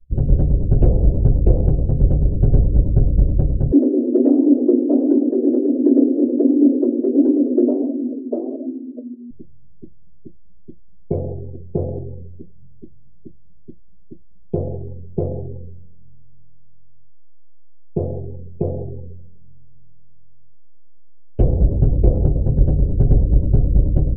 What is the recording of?
Zombie Chase
Chase drums made 100% in LMMS Studio. Sounds: Hihat, bassdrum acoustic, brush, and tons. Action inspired in survival sombie games and movies.
ACTION, CHASE, CINEMATIC, DRUMS, FAST, HORROR, MUSIC, SURVIVAL, WILD, ZOMBIE